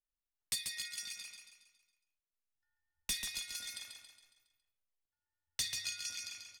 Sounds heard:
shatter, glass